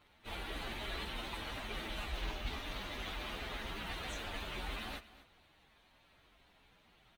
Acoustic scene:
park